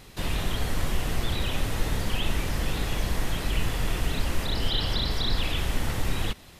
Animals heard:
Mourning Warbler, Red-eyed Vireo